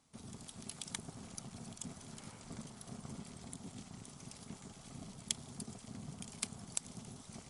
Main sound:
fire